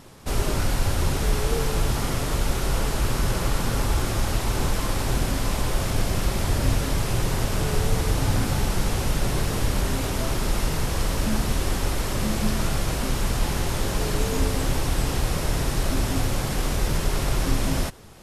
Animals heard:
White-tipped Dove